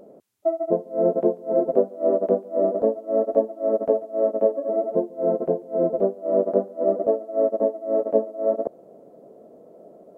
Created with a miniKorg for the Dutch Holly song Outlaw (Makin' the Scene)